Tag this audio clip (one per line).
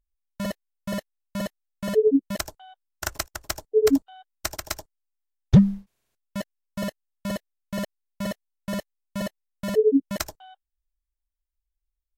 buttons
clicker
pitch